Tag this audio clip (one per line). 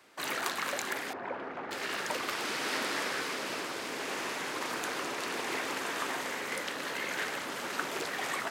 beach
environmental-sounds-research
field-recording
gentle
gulls
lapping
ocean
sea-birds
seagull
sea-gulls
shore
stereo
water
waves
wet